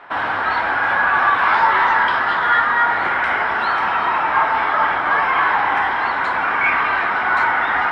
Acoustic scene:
residential area